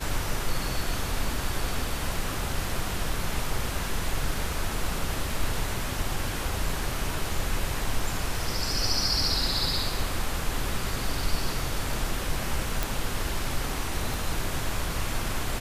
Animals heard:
Black-throated Green Warbler, Dark-eyed Junco, Pine Warbler